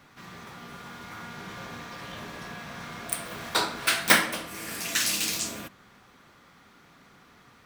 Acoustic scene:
restroom